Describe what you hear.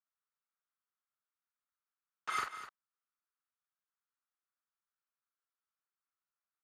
Sound of a metal utensil being quickly drawn across a hard surface and allowed to ring. Could be used as a sword glint kind of sound.